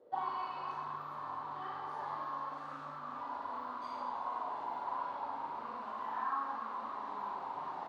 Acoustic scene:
cafe